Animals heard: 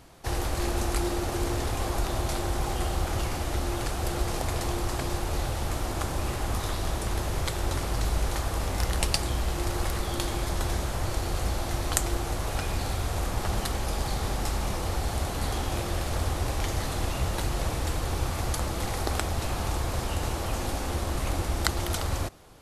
unidentified bird